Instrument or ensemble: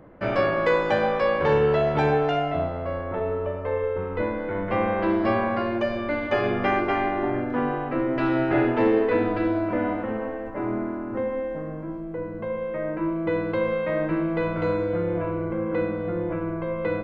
solo piano